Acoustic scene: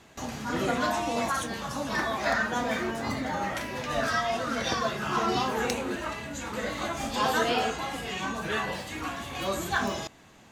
restaurant